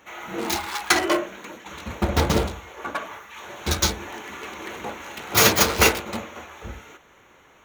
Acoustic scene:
kitchen